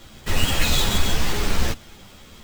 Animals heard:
Hermit Thrush